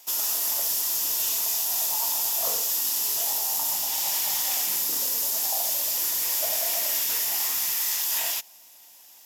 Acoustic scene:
restroom